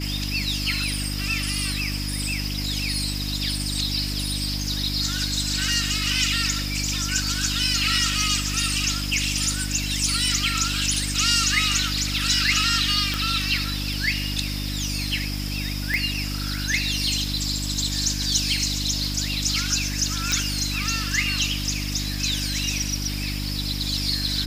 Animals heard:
Hadada Ibis, Slate-colored Boubou